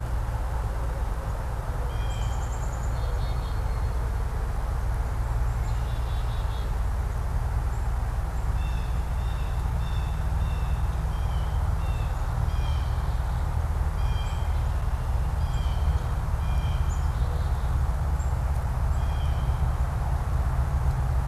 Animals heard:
Black-capped Chickadee, Blue Jay